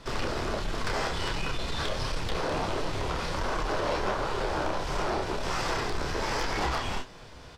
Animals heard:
Hermit Thrush